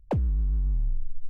Software generated base drum.
drums, synth, bd